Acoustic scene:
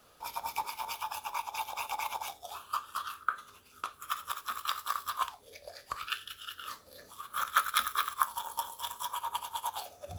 restroom